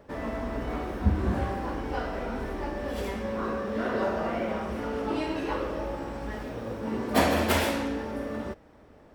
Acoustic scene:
cafe